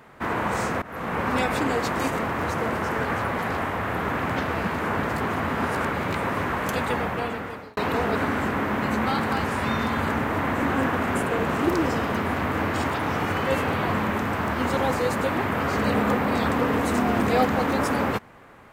Omsk Victory park 11
Athmosphere in the Victory park, Russia, Omsk. Place slightly into the interior of the park. Hear noise of cars from nearby highway. Children plays. Two women speak on russian.
XY-stereo.
athmosphere, russian-spech, noise, Omsk, park, Russia, victory-park